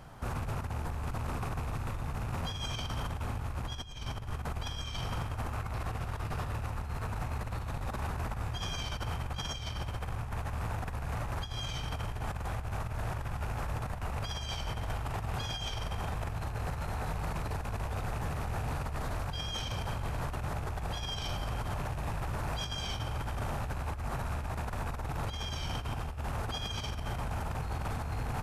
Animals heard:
Blue Jay